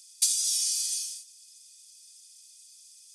drum hits processed to sound like an 808